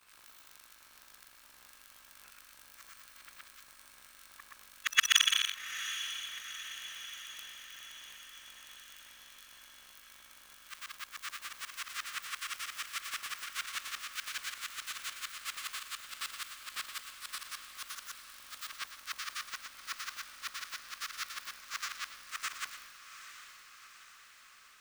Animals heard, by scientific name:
Poecilimon mytilenensis